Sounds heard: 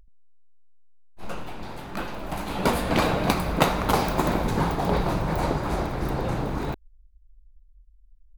run